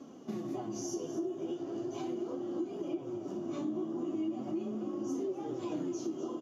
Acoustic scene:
bus